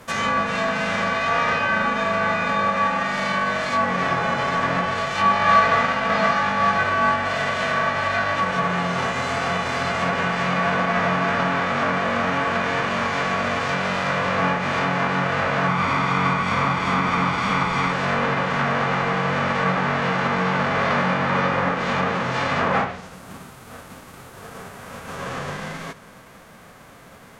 annoying-neighbors-on-saturday-afternoon
annoying neighbors on saturday afternoon
circular, germany, homeworker, neighbors